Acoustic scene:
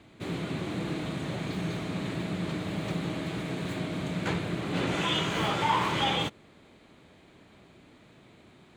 subway